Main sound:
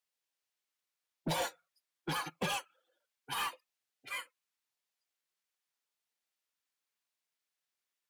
cough